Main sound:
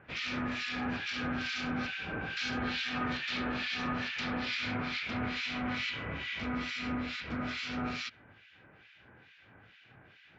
slide rail